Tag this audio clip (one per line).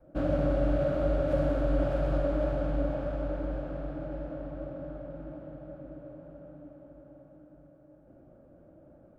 reverb
ambient
dark
experimental
atmosphere